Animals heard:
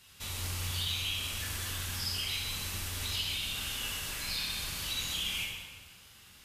American Robin, Red-eyed Vireo